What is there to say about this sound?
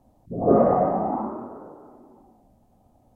Big sheet wave 2
All the sounds in this pack are the results of me playing with a big 8'x4' sheet of galvanised tin. I brushed, stroked, tapped hit, wobbled and moved the sheet about. These are some of the sounds I managed to create
metal, hard, unprocessed, experimental, metalic, resonant, textural